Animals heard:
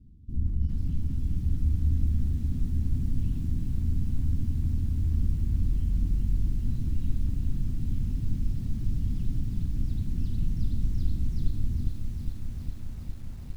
Black-throated Blue Warbler, Hermit Thrush, Ovenbird, Red-eyed Vireo, Rose-breasted Grosbeak, Veery, Winter Wren